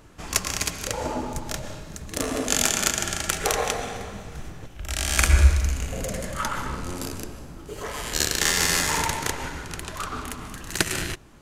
Added more elements. phony ocean, I think.